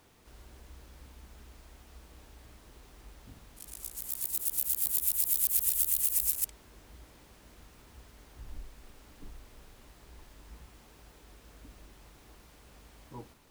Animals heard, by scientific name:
Chorthippus corsicus